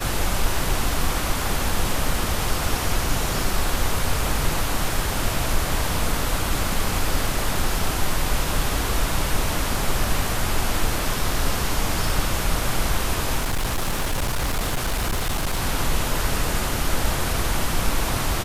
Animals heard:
Northern Parula